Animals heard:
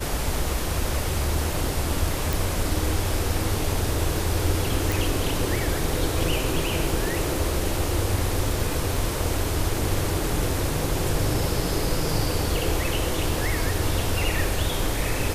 American Robin, Orange-crowned Warbler